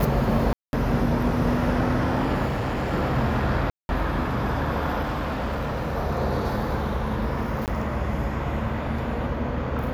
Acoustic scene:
street